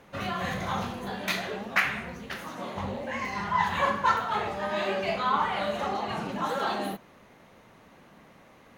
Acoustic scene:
crowded indoor